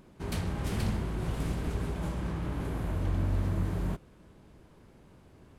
Bus Int Transit Pull Up Doors Exit Onto Street The Bus Departs
Bus, Internal, Street